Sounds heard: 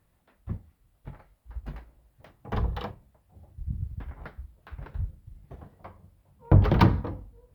door open close, footsteps